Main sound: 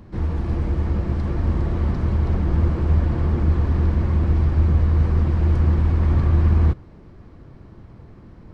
car